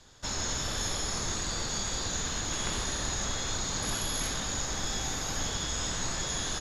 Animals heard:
unidentified bird